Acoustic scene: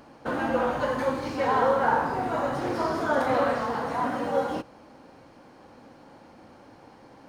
crowded indoor